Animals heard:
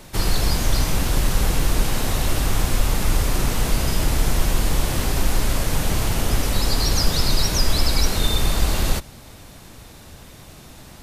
Common Yellowthroat, Hermit Thrush, Magnolia Warbler